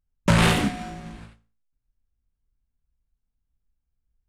DrumPack002 Overblown Glitched Snare 02 (0.10 Velocity)
How were these noises made?
FL Studio 21
Track BPM: 160
Instruments: FPC
Drumset / Preset: Jayce Lewis Direct
Effects Channel:
• Effect 1: Gorgon
◦ Preset: Alumnium Octopus (Unchanged)
◦ Mix Level: 100%
• Effect 2: Kombinat_Dva
◦ Preset: Rage on the Kick (Unchanged)
◦ Mix Level: 43%
• Effect 3: Kombinat_Dva
◦ Preset: Loop Warmer (Unchanged)
◦ Mix Level: 85%
Master Channel:
• Effect 1: Maximus
◦ Preset: NY Compression (Unchanged)
◦ Mix Level: 100%
• Effect 2: Fruity Limiter
◦ Preset: Default (Unchanged)
◦ Mix Level: 100%
What is this?
A single 8th note hit of various drums and cymbals. I added a slew of effects to give a particular ringing tone that accompanies that blown-out speaker sound aesthetic that each sound has.
Additionally, I have recorded the notes at various velocities as well. These are indicated on the track name.
As always, I hope you enjoy this and I’d love to see anything that you may make with it.
Thank you,
Hew
Distorted, Distorted-Drum-Hit, Distorted-Drums, Distorted-One-Shot, Distorted-Single-Hit, Distorted-Snare, Distorted-Snare-Drum, Distorted-Snare-Drum-One-Shot, Distorted-Snare-Drum-Single-Hit, Distorted-Snare-One-Shot, Distorted-Snare-Single-Hit, One-Shot, Overblown-Snare, Overblown-Snare-Drum, Single-Hit, Snare, Snare-Drum, Snare-Drum-One-Shot, Snare-One-Shot